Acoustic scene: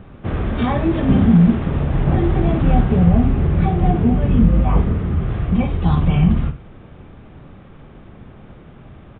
bus